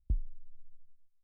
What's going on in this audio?
Just some hand-made analog modular kick drums